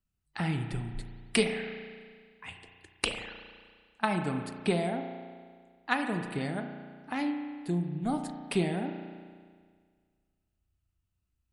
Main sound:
speech